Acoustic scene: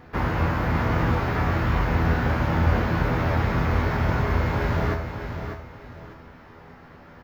street